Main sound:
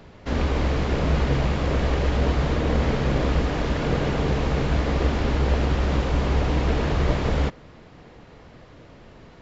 fan